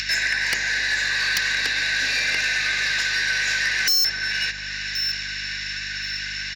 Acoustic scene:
subway station